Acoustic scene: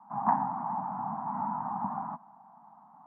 elevator